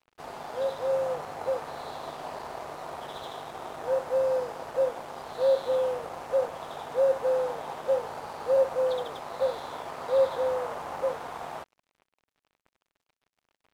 At 7:30 in the morning, a eagle-owl was heard.
bird, eagle-owl, graz, morning